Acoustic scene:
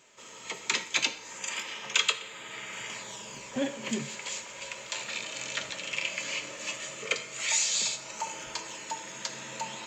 car